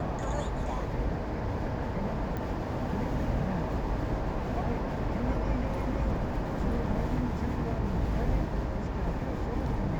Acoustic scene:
car